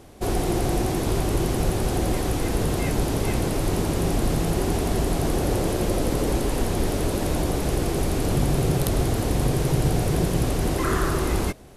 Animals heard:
Red-bellied Woodpecker, White-breasted Nuthatch